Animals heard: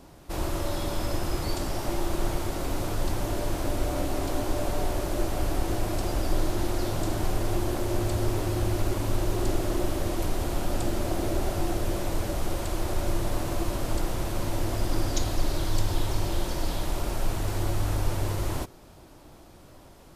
Black-throated Green Warbler, Eastern Chipmunk, Ovenbird